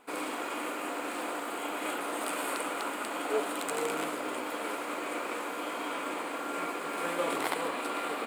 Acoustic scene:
subway